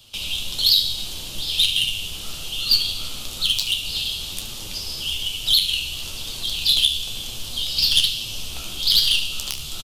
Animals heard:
American Crow, Red-eyed Vireo